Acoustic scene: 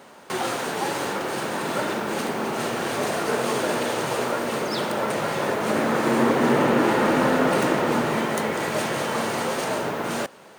residential area